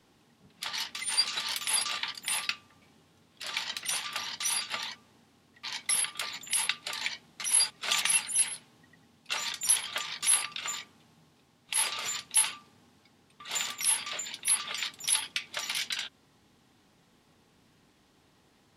A bunch of squeaky metal sounds I made with a metal cart to accompany swinging objects in a short animation project.
Recorded in Audacity using the stock mic in a 2010 MacBook Pro.